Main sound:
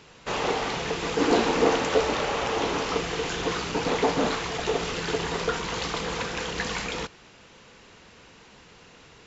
pump